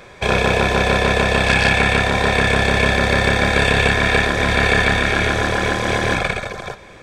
Smallest excavator working. One cylinder engine drives the hydraulic system. You hear varaiations of the sound depending on the load.
hydraulic, motor, engine, diesel, excavator